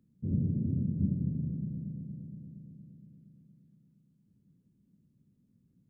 Low Mechanical Ambience
This is a sample I made from a piano through a variety of processors. It sounds to me like a texture you may hear in a boiler room or some kind of ventilation system.
ambience, delay, effect, low, pitch, processed